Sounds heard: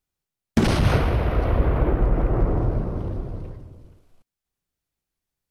boom, explosion